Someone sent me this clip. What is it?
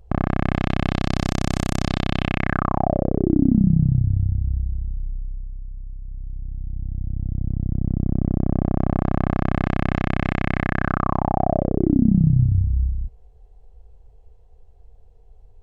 APC-BassSweeps2
Atari-Punk-Console, diy, noise, drone, APC, glitch, Lo-Fi